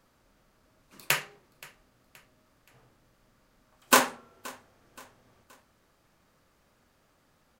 rotary switches boiler room
Stereo recording of two rotary on/off switches in a boiler room connected to some relay. Very decent quiet noise of the boiler room in background. Recorded from approx. 1,5m. Recorded with Sony PCM-D50, built-in mics, X-Y position.